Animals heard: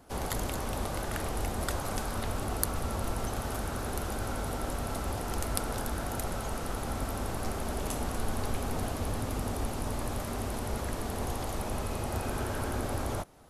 Canada Goose